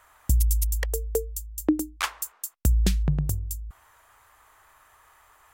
70 bpm drum loop made with Hydrogen